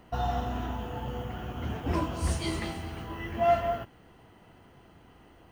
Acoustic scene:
park